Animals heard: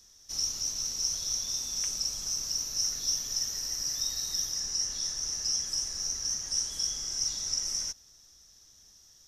Black-faced Antthrush, Buff-throated Woodcreeper, Piratic Flycatcher